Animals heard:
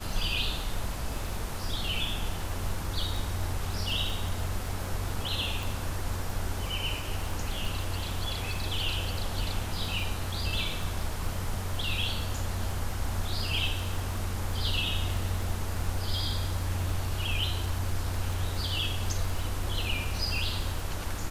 Ovenbird, Red-eyed Vireo, Scarlet Tanager